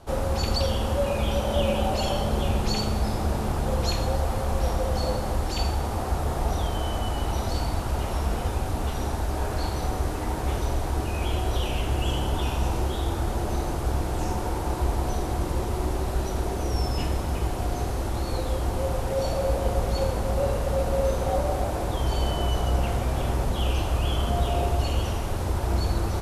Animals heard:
American Robin, Barred Owl, Hairy Woodpecker, Red-winged Blackbird, Scarlet Tanager